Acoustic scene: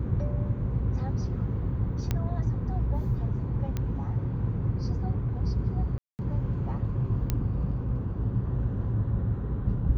car